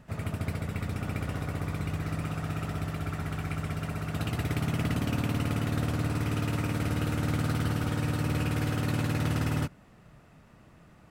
Boat starting.
I recorded this audio file in a bangka (small motor boat)), near Tablas island (Romblon, Philippines)
When the recordings starts, the boat skipper rows to go away from the shore. Then, he starts the engine, and accelerates.
Recorded in November 2016, with an Olympus LS-3 (internal microphones, TRESMIC ON).
High pass filter 160Hz -6dB/oct applied in Audacity.